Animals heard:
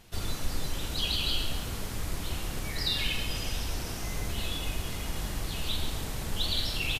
Hermit Thrush, Red-eyed Vireo, Wood Thrush